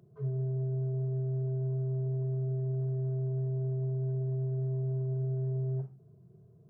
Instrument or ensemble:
renaissance organ